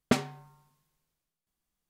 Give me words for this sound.
The loudest strike is also a rimshot. Microphones used were: AKG D202, Audio Technica ATM250, Audix D6, Beyer Dynamic M201, Electrovoice ND868, Electrovoice RE20, Josephson E22, Lawson FET47, Shure SM57 and Shure SM7B. The final microphone was the Josephson C720, a remarkable microphone of which only twenty were made to mark the Josephson company's 20th anniversary. Preamps were Amek throughout and all sources were recorded to Pro Tools through Frontier Design Group and Digidesign converters. Final edits were performed in Cool Edit Pro.